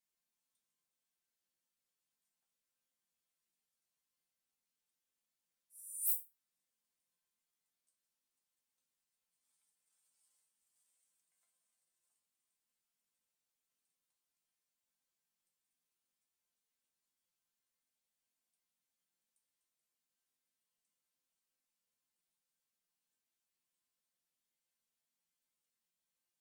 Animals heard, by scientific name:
Poecilimon hoelzeli